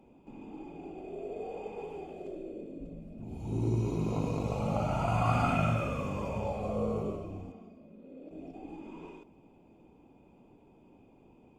WIND - A breathy, wind-like voice sound is generated in real time by a formant synthesizer [1] driven by a physically-based glottal source [2], and controlled via planar mouse gesturing. The sound is played via a Indiana Line Th-230S loudspeaker mounted at the entrance of a 10-meter pipe (diameter 30 cm). At the exit the synthetic voice is echoed by a real human male voice. Sound is captured by a Beyerdynamic MCD-101 omnidirectional digital microphone placed in the middle of the tube. -------- references -------- [1] Provided with the Snack package by TMH-KTH, Stockholm. [2] C. Drioli, "A flow waveform matched low-dimensional glottal model based on physical knowledge", in The Journal of the Acoustical Society of America, vol. 117, n. 5, pp. 3184-3195, 2005.